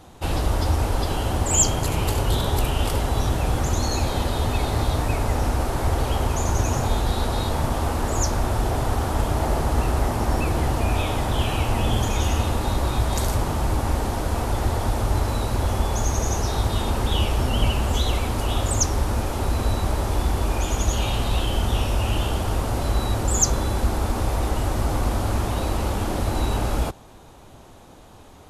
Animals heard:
American Robin, Black-capped Chickadee, Eastern Wood-Pewee, Northern Cardinal, Red-winged Blackbird, Scarlet Tanager